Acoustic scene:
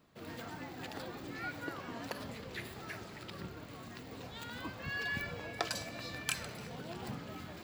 park